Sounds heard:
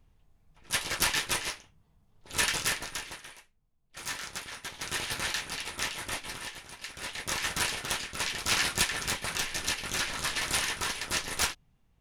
rattle